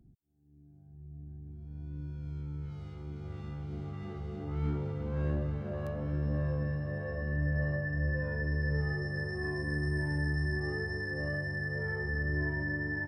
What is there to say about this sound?
SOUND NOISE SCAPE / DRONE created with 30 sec fragments of The NANO studio SYNTH in a specific chord line , endless random played in SOUNDSCAPE creator 1.3
1, CREATOR, DRONE, NANOSTUDIO, NOISESCAPE